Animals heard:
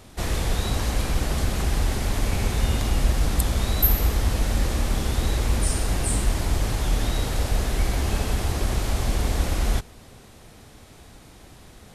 Eastern Wood-Pewee, Wood Thrush